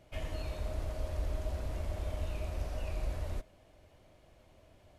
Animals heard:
Veery